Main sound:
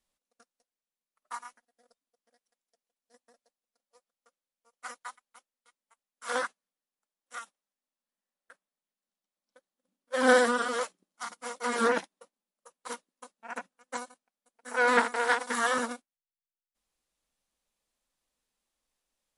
insect buzz